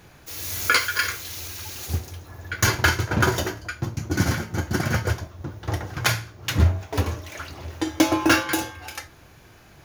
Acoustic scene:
kitchen